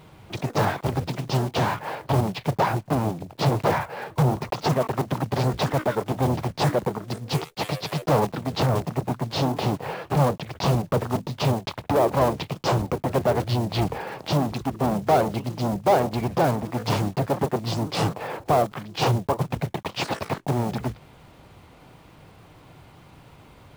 Vocal improvisation 1
Improvisation with my voice and mouth with pedal guitar Digitech RP100 FXs
beatbox, human